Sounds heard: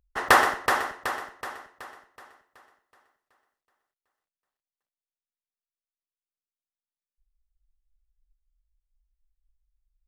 clapping, hands